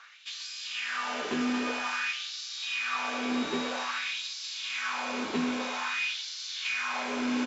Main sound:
slide rail